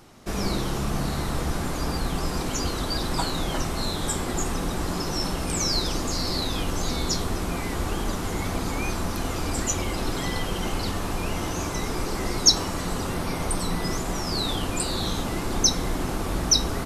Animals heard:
Rufous-collared Sparrow, Yellow-backed Oriole, unidentified bird